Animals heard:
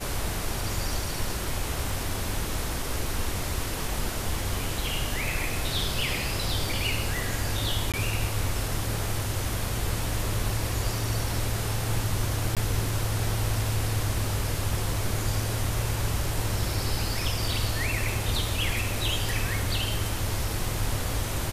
Black-headed Grosbeak, Orange-crowned Warbler